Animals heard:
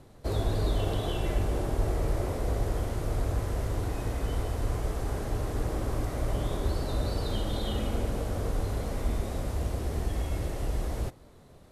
Veery